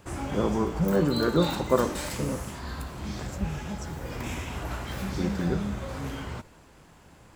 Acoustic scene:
restaurant